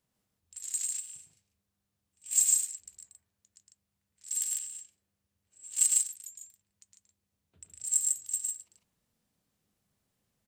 Handling a metal chain